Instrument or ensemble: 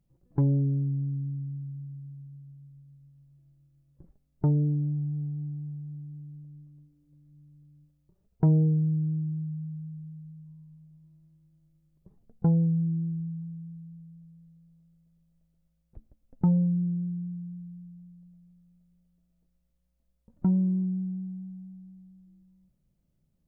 electric guitar